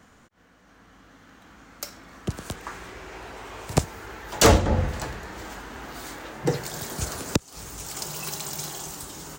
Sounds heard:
door open close, light switch, running water